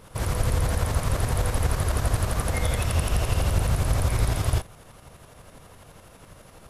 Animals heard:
Red-winged Blackbird